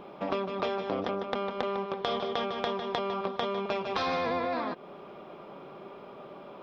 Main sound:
waves